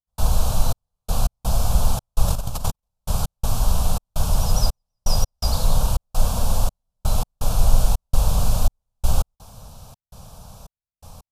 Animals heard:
Yellow-rumped Warbler